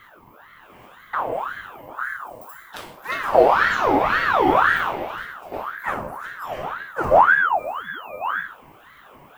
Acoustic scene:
elevator